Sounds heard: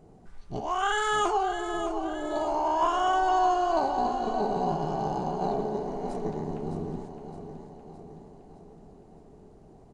growling, cat, domestic animals and pets, animal